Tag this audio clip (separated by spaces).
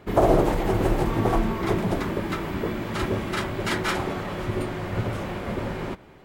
car coach field-recording metal plastic railways sbb speed squeak stereo switzerland tracks train transportation waggon